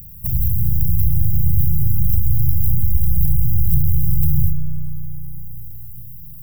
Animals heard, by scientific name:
Thyreonotus corsicus